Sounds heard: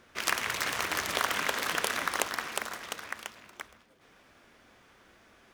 applause, human group actions